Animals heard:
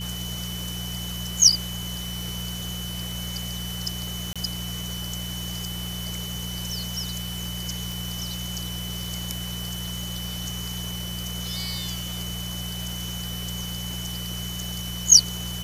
Western Yellow Wagtail